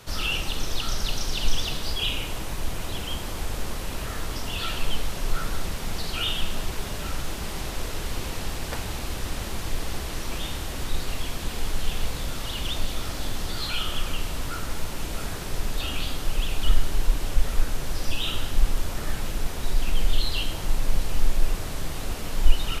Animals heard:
American Crow, Ovenbird, Red-eyed Vireo